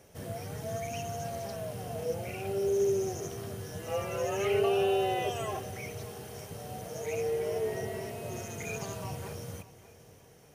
201009.dusk.ambiance.00
Mono ambiance take recorded at dusk in Doñana National Park, S Spain. Roaring of male Red-deer can be clearly heard, along with some insects and bird calls. Mic was a Sennheiser ME62 on a K6 system. The site is by a pond, so the noise of animals splashing and drinking can be heard every now and then.
donana, field-recording, insects, male, mediterranean, nature, red-deer, rutting, scrub, summer, voice